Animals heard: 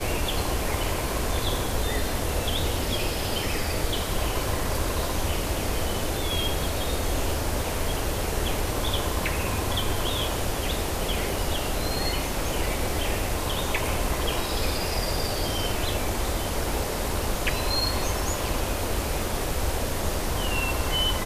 Black-headed Grosbeak, Hermit Thrush, Orange-crowned Warbler